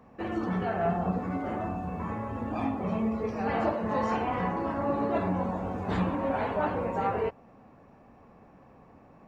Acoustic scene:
cafe